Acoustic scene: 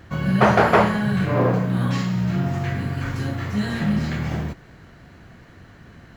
cafe